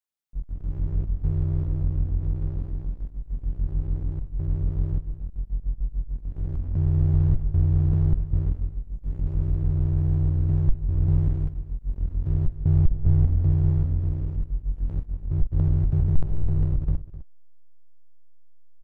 Machinery BN
Various artificially created machine or machinery sounds.
Made on Knoppix Linux with amSynth, Sine generator, Ladspa and LV2 filters. A Virtual keyboard also used for achieving different tones.
Machinery, Machine, Mechanical, SyntheticAmbience, Factory